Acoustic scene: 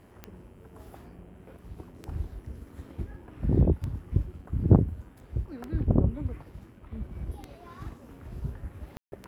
park